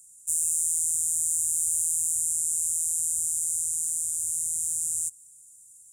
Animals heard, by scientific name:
Diceroprocta eugraphica